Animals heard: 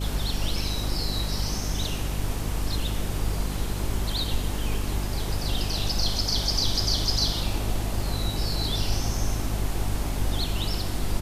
Black-throated Blue Warbler, Ovenbird, Red-eyed Vireo